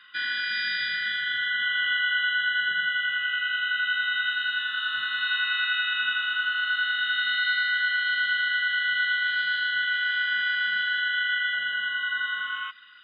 dreaming SMETAK - 30.08.2015; ca. 16:00 hr
"dreaming Smetak" is a sound installation for 36 microtonal, aeolian, acoustic guitars based on the original idea and concepts of the composer Walter Smetak (1913-1984). It was a commission of the DAAD Artists-in-Berlin Program for the mikromusik - festival for experimental music and sound art. It took place in the attic of the Sophienkirche in Berlin and was opened for visitation between the 27th and 30th of August 2015.
For this version of it, 18 acoustic guitars were used as active sound sources while other 12 served as loudspeakers – mounted with small transducers –, and the remaining 6 were simply placed as visual objects in contrast to the ironmongery structure of the attic ceiling of the church. The first group of guitars were equipped with contact microphones attached to specially designed preamplifiers. Their sound actor was only and solely the wind.
sound-art, Walter-Smetak, sound-installation, acoustic-guitar, Aeolian-sound, Aeolian-harp